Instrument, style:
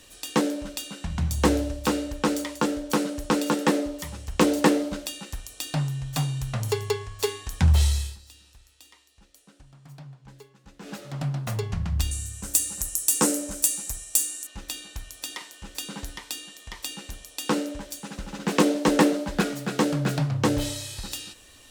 drum kit, latin